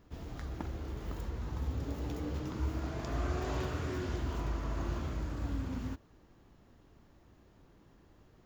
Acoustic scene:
street